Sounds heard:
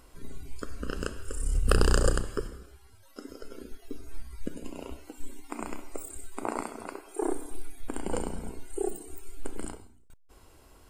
purr, cat, domestic animals and pets, animal